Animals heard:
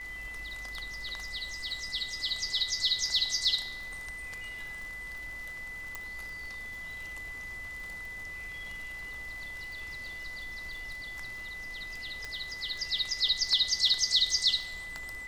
Black-and-white Warbler, Eastern Wood pewee, Ovenbird, Red-breasted Nuthatch, Unknown, Wood Thrush